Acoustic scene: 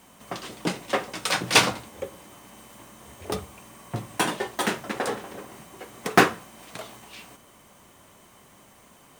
kitchen